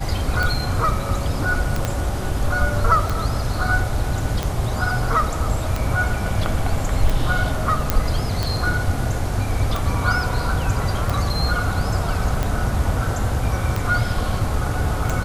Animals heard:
Canada Goose, Eastern Phoebe, Rusty Blackbird, unidentified bird